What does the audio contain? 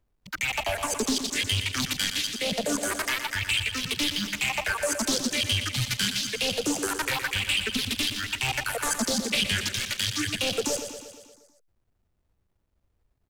Sylenth 1 with some effects